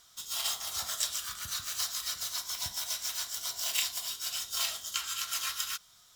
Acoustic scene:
restroom